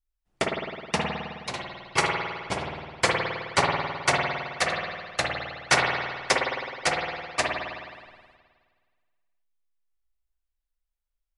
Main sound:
hammer